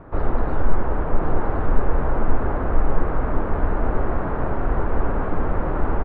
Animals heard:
Ovenbird